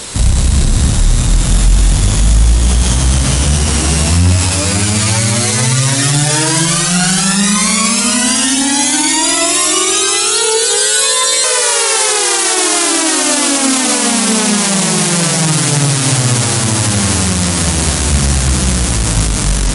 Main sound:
vacuum cleaner